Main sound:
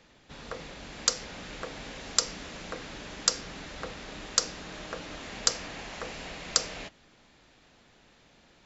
valve